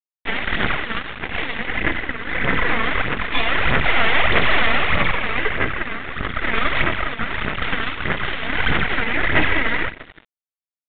Greenwich Foot Tunnel 1
A recording made in Greenwich Foot Tunnel
ambience, field-recording, London, tunnel, underground, zombies